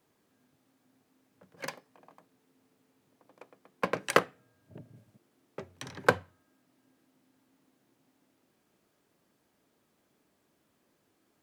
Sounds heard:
telephone, alarm